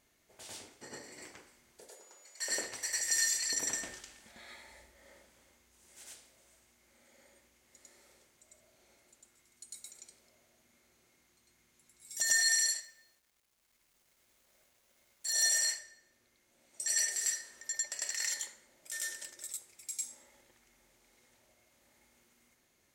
Wood crush
I made this sound to talk about some weird sounds made of wood. It´s just me twisting a wooden basket.
Dunno if it´ll help anyone xD
wood, horror, screech, crush, mistery, chair